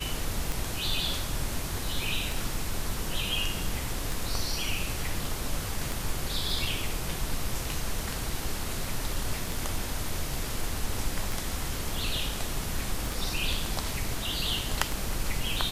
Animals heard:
Red-eyed Vireo